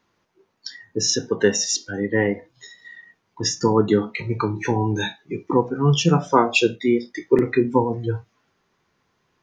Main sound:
sigh